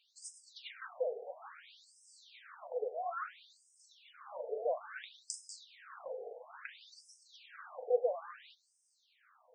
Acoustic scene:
park